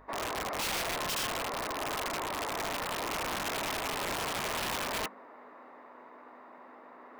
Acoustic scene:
street